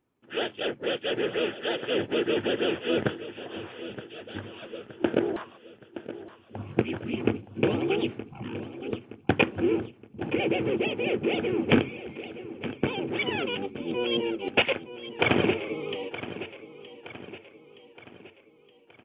I'm not a DJ but i scratched a record on a stereo